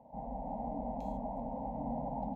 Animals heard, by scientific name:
Isophya obtusa